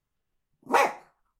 Dog Barking Single 4
Jack Russell Dog trying to bite something.
Jack-russell, attacking, attack, fight, lurching, barking, biting, animal, bite, dog, woof, fighting, woofing